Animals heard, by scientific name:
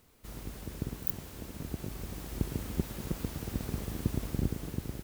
Phaneroptera nana